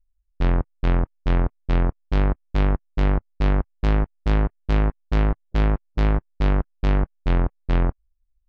Tr4cker trance bass 2
bmp, hard, 150, now, 2, arp, hardtrance, beat, bass, trance